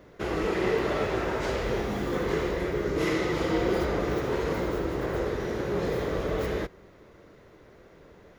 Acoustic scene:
restaurant